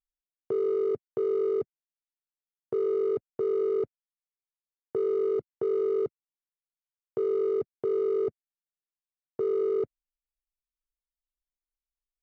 Phone Dialling
Mobile phone ringing sound, made in Sylenth
call, cell, dial, hold, mobile, notification, phone, ring, telephone, tone, vibrate